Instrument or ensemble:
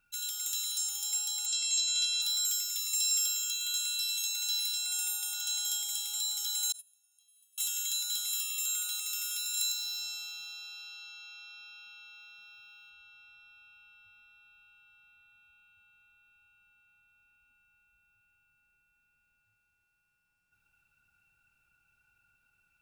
triangles